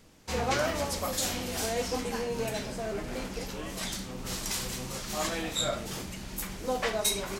crowd int small light walla chinese restaurant2 Montreal, Canada
int, walla, light, crowd, small, chinese, restaurant